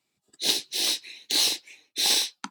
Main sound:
sniff